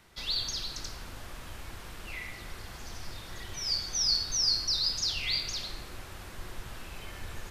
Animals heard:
Black-capped Chickadee, Louisiana Waterthrush, Ovenbird, Veery, Wood Thrush